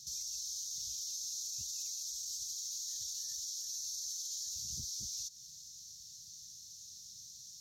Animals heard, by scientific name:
Magicicada tredecassini